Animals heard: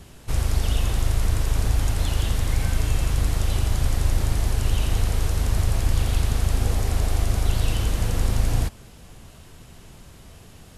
Red-eyed Vireo